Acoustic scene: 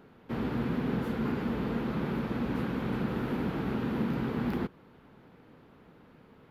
subway